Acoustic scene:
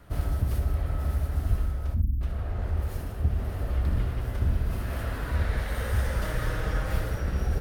bus